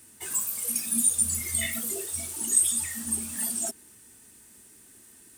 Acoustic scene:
restroom